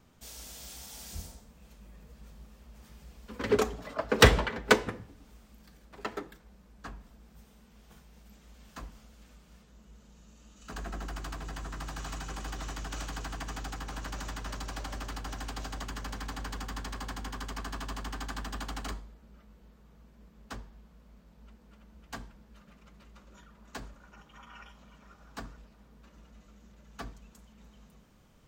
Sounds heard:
coffee machine, running water